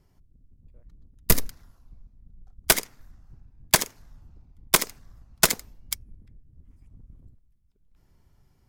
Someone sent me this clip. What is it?
An AK-47 firing a few times
Recorded with a Tascam dr-05